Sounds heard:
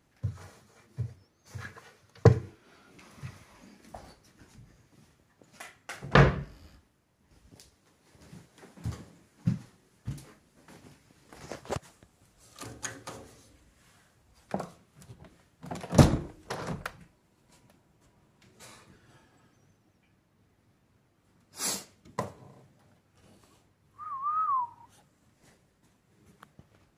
footsteps, wardrobe drawer open close, window open close